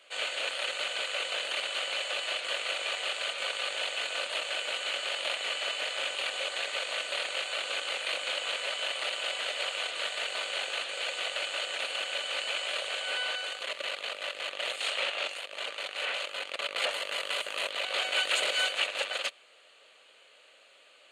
Various Radio Noises [d16]
Various recordings of a real noise of a small radio. FM-noise is at the beginning of the file and AM starts at 1:08 till the end. Recorded with Zoom H4n Pro.
AM, FM, noise, radio, real, static